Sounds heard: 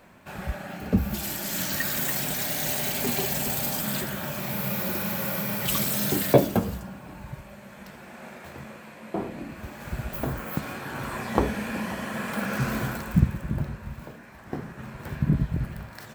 cutlery dishes, footsteps, running water